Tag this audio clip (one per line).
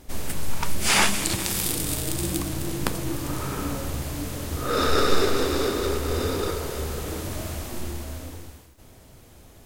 tascam
cigarro
cigarrete
smoking
drug
joint
dr40
field-recording
handheld-recorder